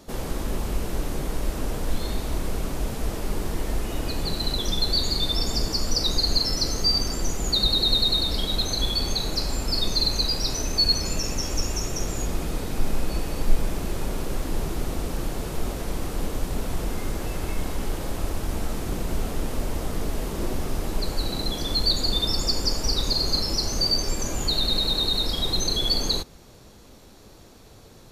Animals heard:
Black-throated Green Warbler, Hermit Thrush, Northern Flicker, Winter Wren